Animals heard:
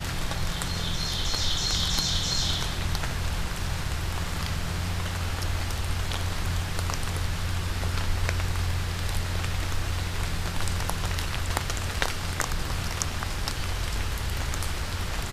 Ovenbird